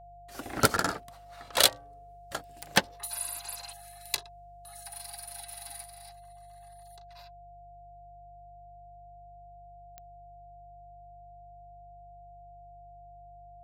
open-cd-player-play-close
Opening a CD player, putting a disc in, closing, and pushing play.
audio, cd, cd-player, disc, foley, machine, mechanical, media, recording, technica, vibrating, walkman